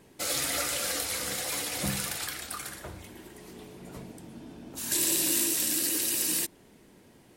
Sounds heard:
running water, toilet flushing